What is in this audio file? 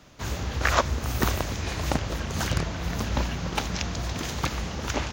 Patrimonio quinta de Bolivar-Toma 4- David Cárdenas y Natalia Niño- 25:02:20 9.33
Toma combinada a dos micrófonos de la entrada del parque de agua hasta la entrada de la Quinta de Bolivar. Para la realización de estas tomas se utilizó un teléfono celular kalley black pro y moto G5. Este trabajo fue realizado dentro del marco de la clase de patrimonio del programa de música, facultad de artes de la Universidad Antonio Nariño 2020 I. Este grupo está conformado por los estudiantes Natalia Niño, Evelyn Robayo, Daniel Castro, David Cárdenas y el profesor David Carrascal.
paisajesonido, soundscape, artesonoro